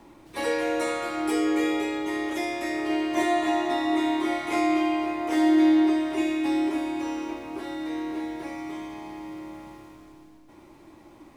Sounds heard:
harp, musical instrument, music